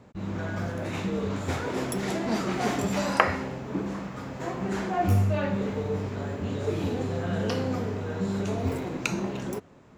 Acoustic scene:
restaurant